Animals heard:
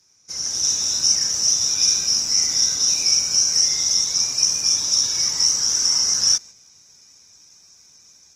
Buff-throated Woodcreeper, Dusky-capped Flycatcher, Fasciated Antshrike, Hauxwell's Thrush, Thrush-like Wren, unidentified bird